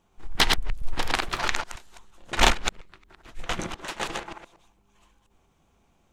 Paper thrown around in the air
This sound I recorded by physically throwing paper up in the air , but right in front of the microphone. I threw the paper seven or eight times. I added an EQ in order to create a sharper sound with paper being thrown. The sharp sound aids in the sound of the paper rubbing together as they fall down
sheets, paper-Throwing, Ruffling, paper-Paper